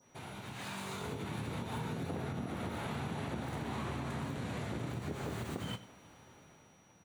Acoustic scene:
street